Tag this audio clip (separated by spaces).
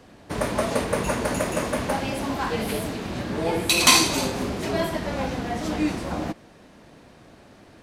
field int